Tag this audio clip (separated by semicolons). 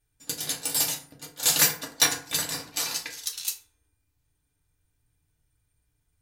foley; sounddesign; sfx; indoor; sound; kitchen; effect